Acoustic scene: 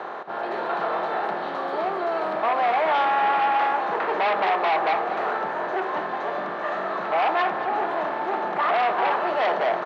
restaurant